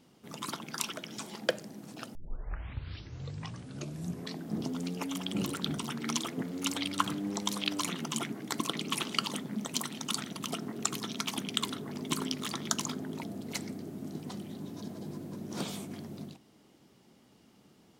rhythm dog drinking 1
Rhythm of a dog drinking water (Barcelona). Recorded with MD Sony MZ-R30 & ECM-929LT microphone.
dog, drinking, rhythm